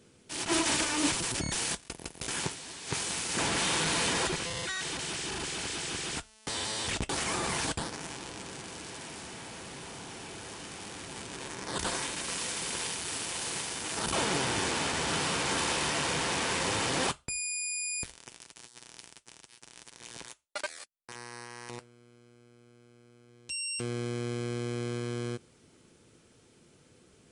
ps electric
This sound was once a photoshop file.
beep, computer, data, digital, harsh, noise